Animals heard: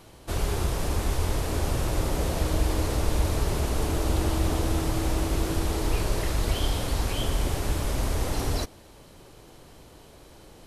Great Crested Flycatcher, Northern Waterthrush